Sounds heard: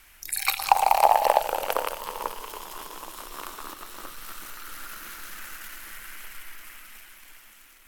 fill (with liquid), liquid